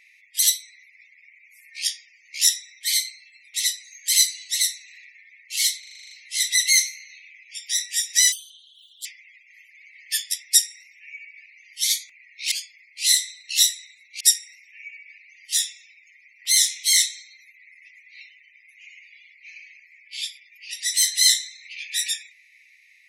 Calls from two Sun Conures. This recording has been filtered to remove people talking, but the bird calls are not affected. Recorded with an Edirol R-09HR.
zoo, rainforest, jungle, parrot, parakeet, aviary, exotic, tropical, conure, bird, birds